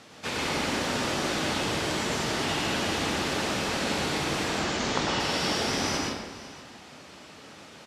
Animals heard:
Black-capped Chickadee, Black-throated Green Warbler, Red-eyed Vireo